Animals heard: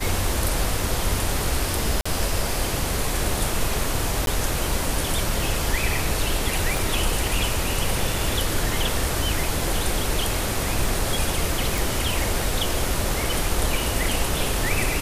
Black-headed Grosbeak